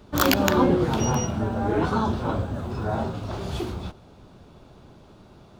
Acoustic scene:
crowded indoor